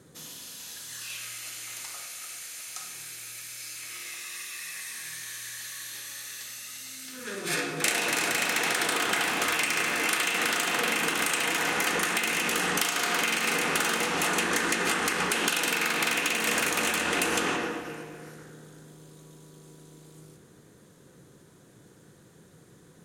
Field-recording of the water closet rinsing system at ESART, Escola Superior de Artes Aplicadas do Instituto Politécnico de Castelo Branco.
This piece was performed by Tiago Morgado, who controlled the water tap.
Recording on a Olympus LS-10 by Than.
resonance, special, loud, noise, fieldrecording, resonator, water